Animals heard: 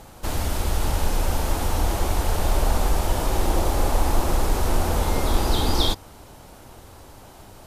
Ovenbird